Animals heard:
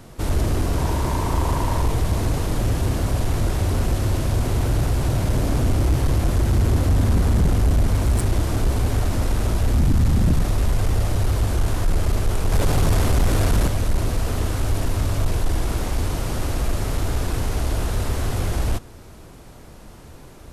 unidentified bird